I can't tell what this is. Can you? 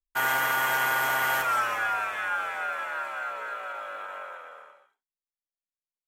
delphis FX MACHINE 1
Selfmade record sounds @ Home and edit with WaveLab6
household, fx, machine